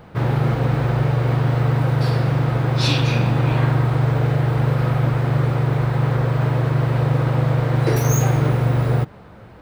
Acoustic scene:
elevator